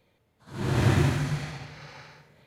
A rumbly noise I originally used for a submarine sound effect.